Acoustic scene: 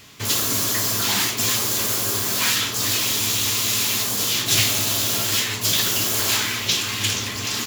restroom